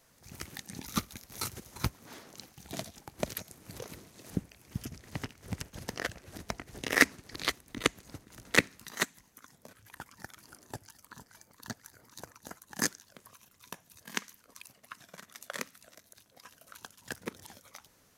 Dog gnawing a bone
My dog is gnawing a big bone in his bed. Recorded with my iPhone + Tascam iM2 mic. Very close perspective.
eating, meat, close, chew, zombie, flesh, bones, chewing, Dog, bone, perspective, gnawing